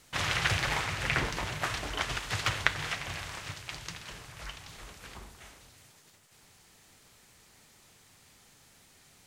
Processed recording of blast mining.
rock, rumble